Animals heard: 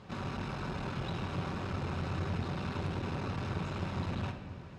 Black-capped Chickadee, Red-eyed Vireo